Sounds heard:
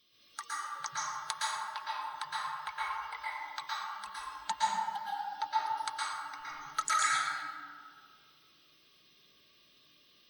drip, liquid